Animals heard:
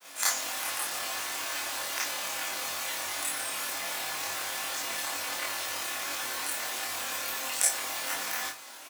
Black-throated Green Warbler, Ovenbird